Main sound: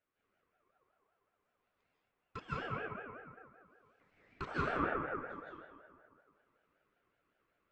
cough